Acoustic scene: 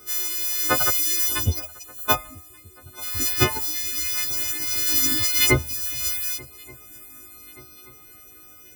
kitchen